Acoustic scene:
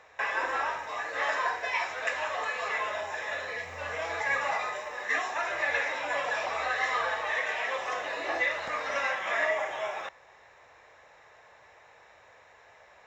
crowded indoor